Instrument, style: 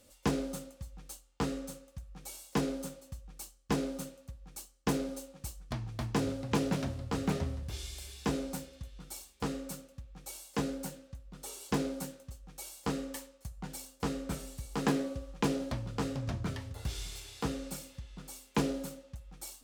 drum kit, soul